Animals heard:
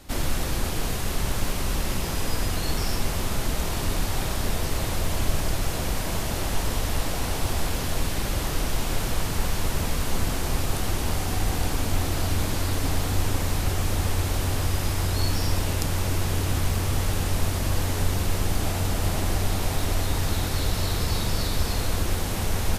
Black-throated Green Warbler, Ovenbird